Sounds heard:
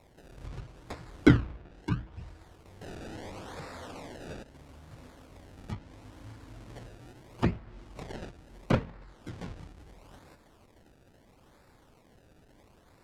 wardrobe drawer open close